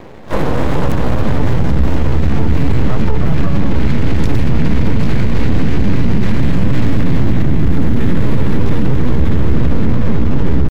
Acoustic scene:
residential area